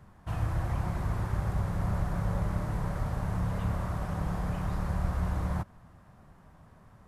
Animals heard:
Gray Catbird